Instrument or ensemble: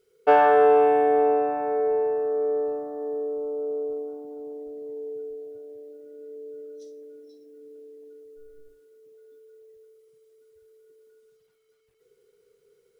strumstick